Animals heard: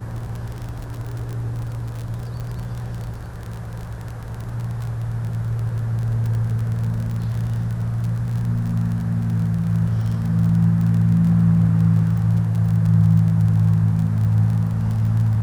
American Goldfinch, Gray Catbird